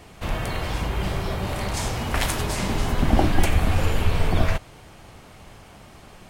AAD Front Door Open Exterior 1
Birds, Close, Creak, Creepy, Door, House, Old, Open, Squeak, Traffic, Wood